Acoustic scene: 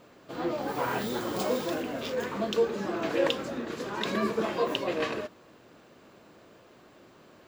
park